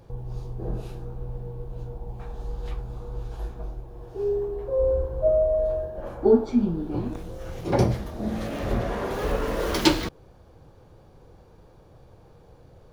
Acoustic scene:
elevator